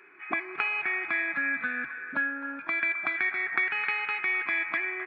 DW 115 C# GT FUNKY LOOP
DuB HiM Jungle onedrop rasta Rasta reggae Reggae roots Roots
DuB, HiM, roots, rasta, onedrop, Jungle, reggae